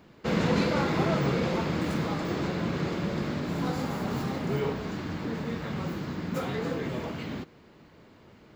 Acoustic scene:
subway station